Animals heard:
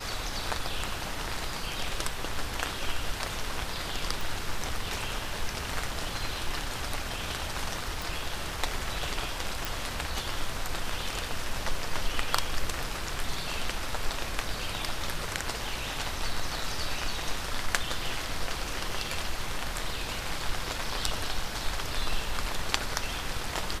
Ovenbird, Red-eyed Vireo